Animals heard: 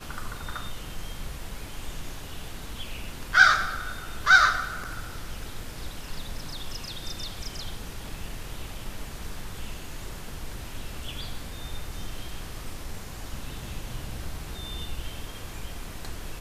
American Crow, Black-capped Chickadee, Downy Woodpecker, Ovenbird, Red-eyed Vireo